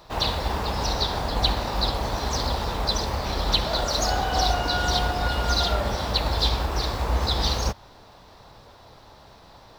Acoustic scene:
park